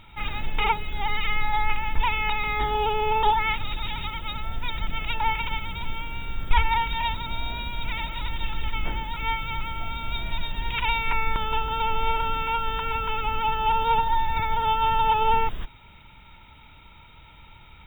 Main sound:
mosquito